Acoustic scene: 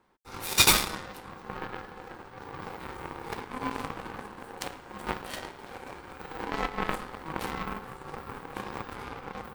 crowded indoor